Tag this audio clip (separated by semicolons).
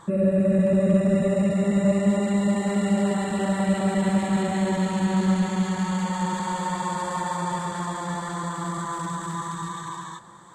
Ghostly; noise